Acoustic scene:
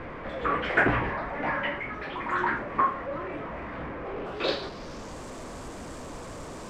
restroom